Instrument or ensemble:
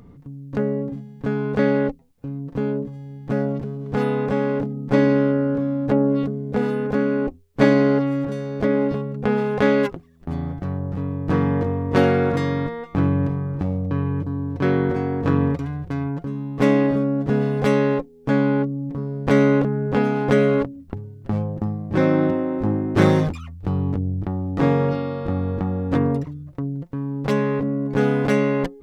acoustic guitar